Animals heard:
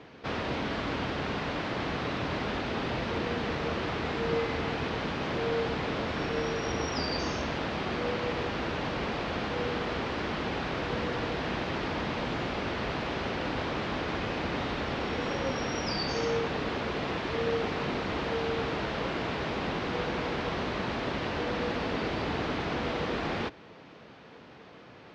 Black-throated Green Warbler